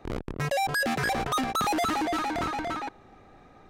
These short noise loops were made with a free buggy TB-303 emulator VST.